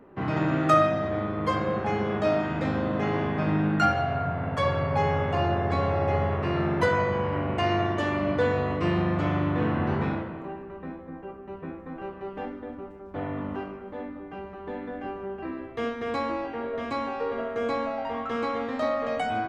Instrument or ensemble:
solo piano